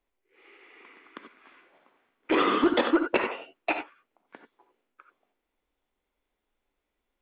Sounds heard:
cough, respiratory sounds